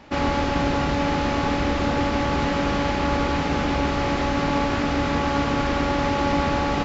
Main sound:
fan